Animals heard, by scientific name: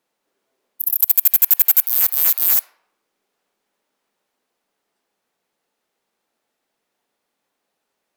Neocallicrania selligera